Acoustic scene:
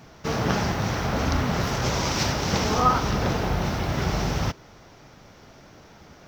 residential area